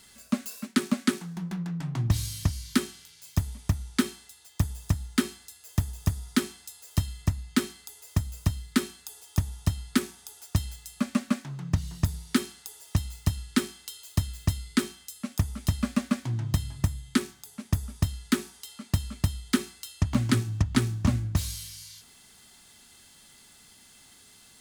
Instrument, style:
drum kit, rock